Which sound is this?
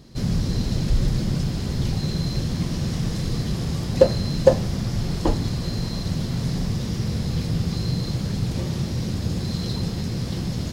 Rain, crickets & windchime during a spring storm in Kansas